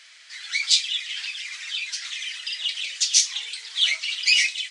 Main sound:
bird chirp